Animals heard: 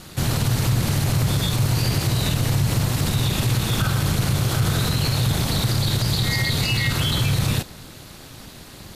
American Crow, Blue Jay, Eastern Wood pewee, Hermit Thrush, Ovenbird